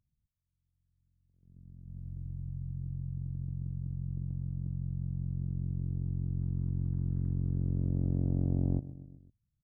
An effected trumpet
trumpet, fx